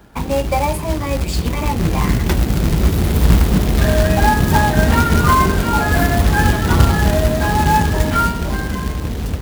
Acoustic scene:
subway